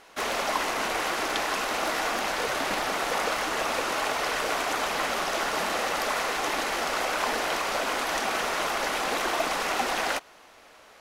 Lithia Creek 06
Running water in Lithia Creek, running through Ashland, OR, USA. Recorded August 1, 2008 using a Sony PCM-D50 hand-held recorder with built-in microphones. Nice range of natural water noise, faint background traffic noise.
ambient, built-in-mic, field-recording, splash, urban, water, wikiGong